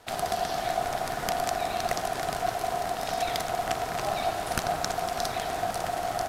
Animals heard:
Ovenbird, Red-eyed Vireo